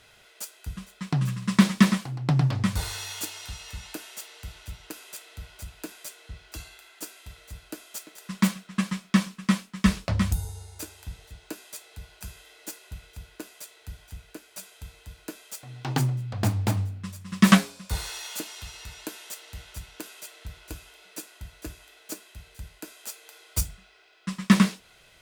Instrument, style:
drum kit, latin